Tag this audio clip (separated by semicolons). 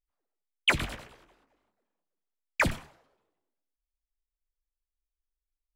Shoot; Gun; Lazer; Weapon; Sci-Fi; SciFi; Space; Laser